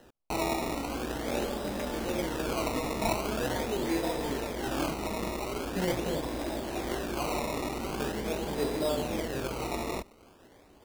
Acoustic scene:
subway station